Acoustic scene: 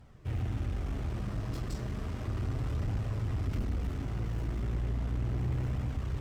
bus